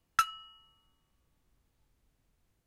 Sample pack of an Indonesian toy gamelan metallophone recorded with Zoom H1.
gamelan, percussive